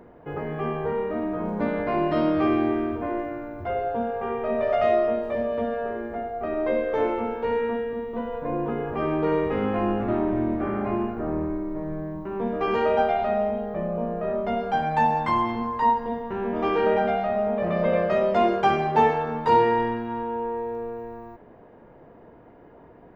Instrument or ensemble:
solo piano